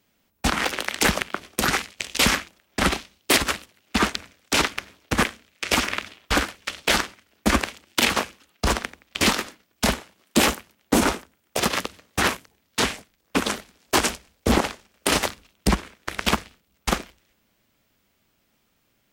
footsteps-gravel-01
field-recording, footsteps, gravel